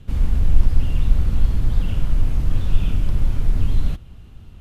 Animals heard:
Red-eyed Vireo